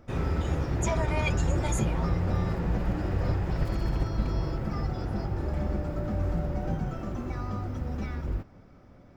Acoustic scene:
car